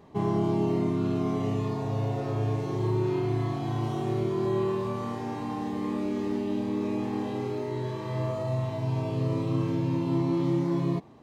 I used DAW Renoise to edit basic shepard tone and made this real. I hope You like it
analog, bass, distortion, electronic, hallucinogenic, infinite, oscillator, pitch, renoise, shepard, synth, ton, tone, up, wave